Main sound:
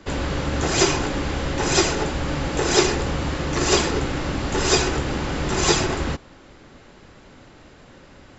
slide rail